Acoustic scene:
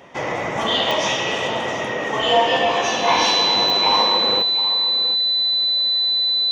subway station